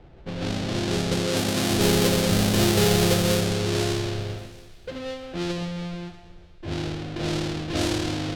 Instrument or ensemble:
solo piano